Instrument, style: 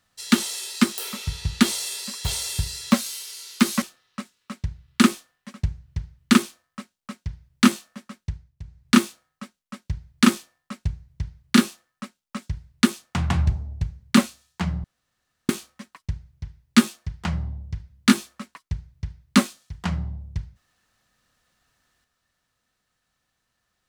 drum kit, funk